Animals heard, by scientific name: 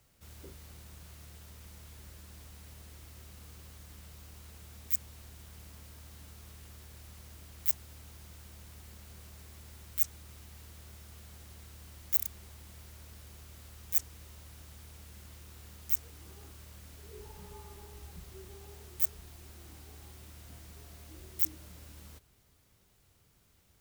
Phaneroptera nana